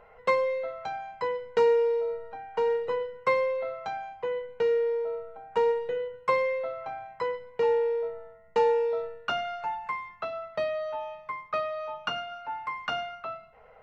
Song4 PIANO Do 4:4 80bpms
80, beat, blues, bpm, Chord, Do, HearHear, loop, Piano, rythm